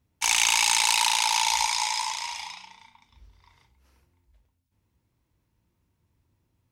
An amazing Vibraslap recorded by my good friend and engineer Mike B at FullWell in Phoenix, AZ. Have used this numerous times. Enjoy :)